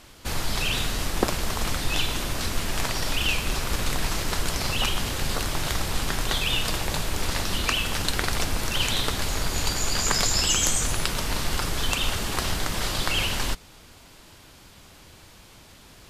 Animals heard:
Blackburnian Warbler, Red-eyed Vireo